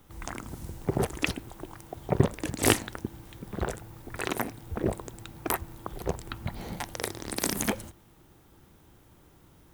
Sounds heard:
liquid